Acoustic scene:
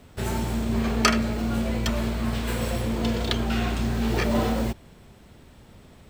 restaurant